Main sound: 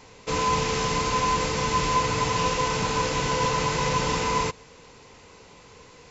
valve